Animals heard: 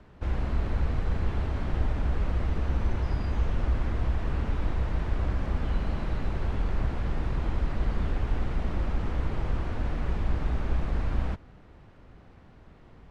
Black-throated Green Warbler, Winter Wren